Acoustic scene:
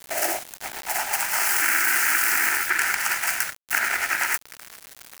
restroom